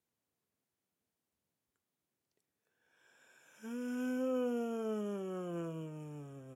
Male yawning using a Zoom H6 with an XY mic and a foam screen and tripod in a controlled bedroom with tiled floors. Recorded standing in front of the recorder. Recorded for a school project for a SFX library.